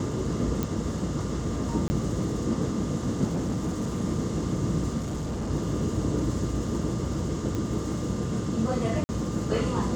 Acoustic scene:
subway